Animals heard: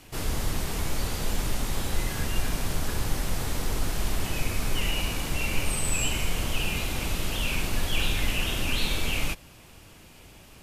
American Robin, Scarlet Tanager, Wood Thrush